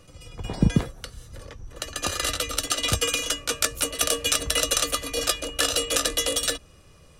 Dragging a Fire Poker 2
A fire poker being dragged along a busy street.
scratching, grinding, pulling, brush, scratch, push, grind, scraped, file, brushing, scrape, filing, scraping, pushing, fire-poker, pull, drag